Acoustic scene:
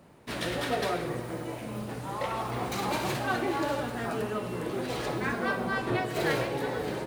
cafe